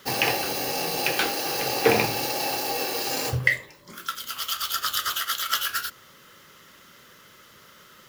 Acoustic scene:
restroom